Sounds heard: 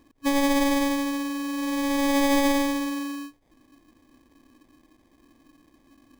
wind instrument and woodwind instrument, musical instrument, music